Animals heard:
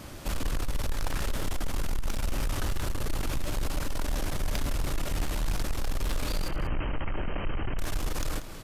Eastern Wood pewee